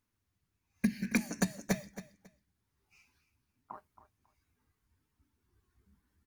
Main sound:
cough